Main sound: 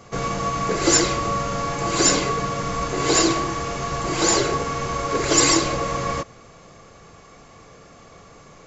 slide rail